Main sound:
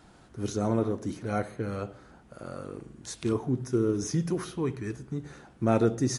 speech